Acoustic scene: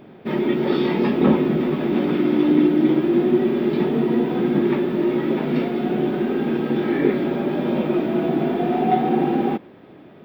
subway